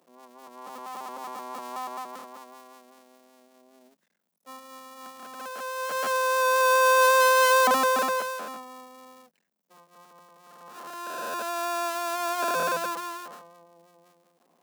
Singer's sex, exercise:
male, long tones